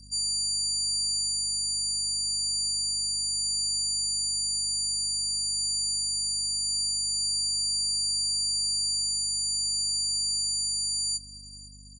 Doepfer A-110-1 VCO Saw - D7
Sample of the Doepfer A-110-1 sawtooth output.
Captured using a RME Babyface and Cubase.
Eurorack, negative, modular, oscillator, synthesizer, A-100, slope, multi-sample, analog, sawtooth, raw, VCO, wave, falling-slope, waveform, saw, sample, analogue, electronic